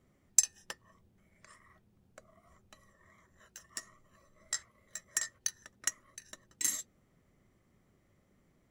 Stirring Tea
Stirring hot tea in mug with spoon.
stir, mug